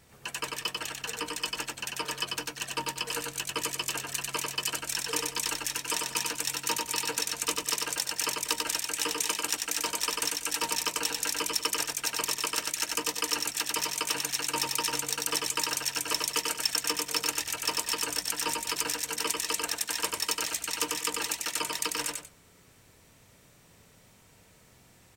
20090405.tictac.mix
tic, anxiety, clock, tac, machine